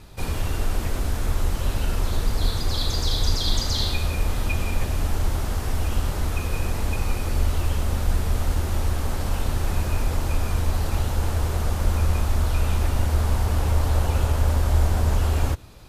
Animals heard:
Black-and-white Warbler, Blue Jay, Ovenbird, Red-eyed Vireo